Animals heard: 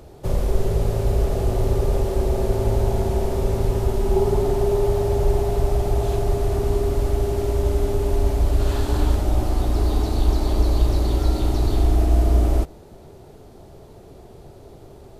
Ovenbird